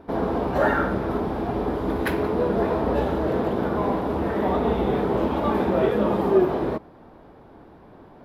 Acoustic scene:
crowded indoor